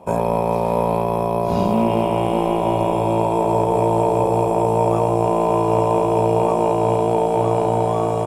Throat singing with few layers
vocal, overtone, throaty, male, voice, throat